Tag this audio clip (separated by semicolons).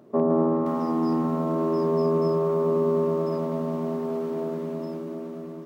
complete; keys; notes; old; piano; reverb; sustain